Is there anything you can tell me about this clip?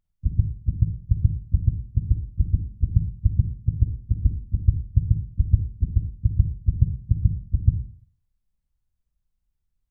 heartbeat-140bpm
A synthesised heartbeat created using MATLAB.
human, heart, synthesised, heart-beat, heartbeat, body